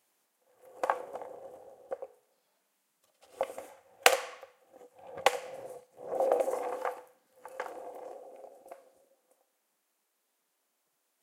Skateboard: Skateboard rolling on tiles, rolling back and forth on floor, rolling fast and slow. Recorded with a Zoom H6 recorder using a stereo(X/Y) microphone. The sound was post-processed in order to enhance sound (subtle compression and EQ).
Skateboard-rolling, Skateboard, Rolling